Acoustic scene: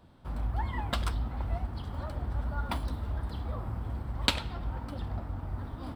park